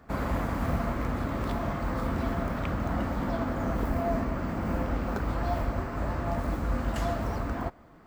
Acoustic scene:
residential area